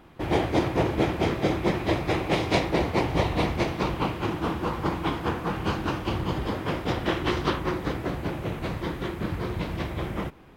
Juna, höyryveturi, vihellys, lähtö / A steam train, steam locomotive, whistle, bumpers crashing, pulling away puffing, receding
Veturi (Tr1) ja 10 vaunua. Vihellys, lähtö puuskuttaen, puskurit ryskyvät, juna etääntyy.
Paikka/Place: Suomi / Finland / Rajamäki
Aika/Date: 06.04.1971
Field-Recording, Finland, Finnish-Broadcasting-Company, Juna, Junat, Raideliikenne, Rail-traffic, Railway, Rautatie, Soundfx, Steam-train, Suomi, Tehosteet, Train, Trains, Vihellys, Whistle, Yle, Yleisradio